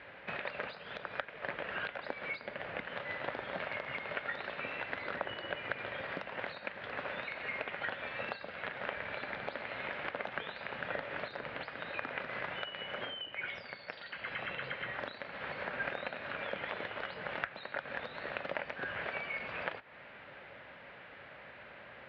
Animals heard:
Apapane, Iiwi